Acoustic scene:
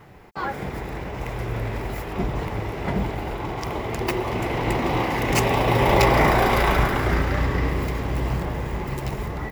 residential area